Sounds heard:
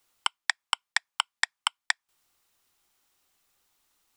clock, mechanisms